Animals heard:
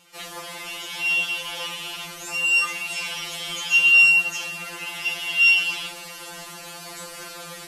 Yellow-headed Caracara